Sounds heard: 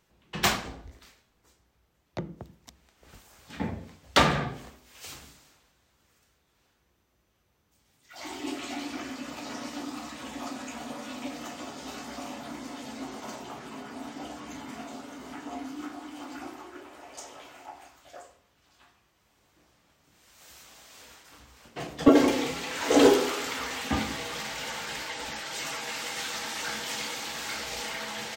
door open close, footsteps, running water, toilet flushing